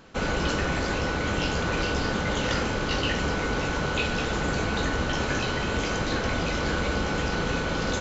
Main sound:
pump